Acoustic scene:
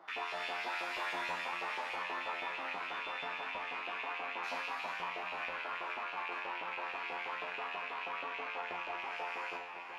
residential area